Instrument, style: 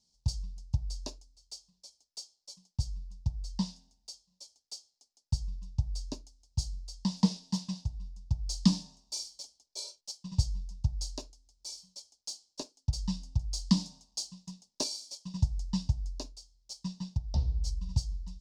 drum kit, funk